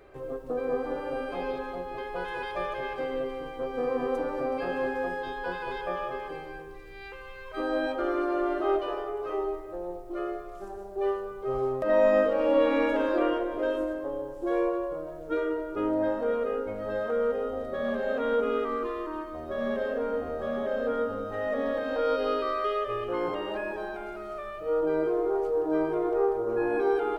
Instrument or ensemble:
wind octet